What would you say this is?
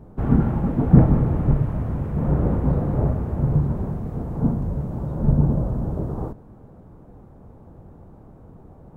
Single huge clap of thunder
Single clap of thunder. Zoom H5, internal capsules.